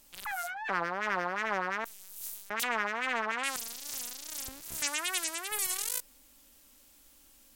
2-bar loop that rises in pitch as it flutters and skitters and pans; made with Audiomulch and Adobe Audition
pitched, electronic, loop, skittery, 2-bar, industrial, sound-design